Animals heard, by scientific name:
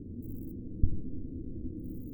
Bicolorana bicolor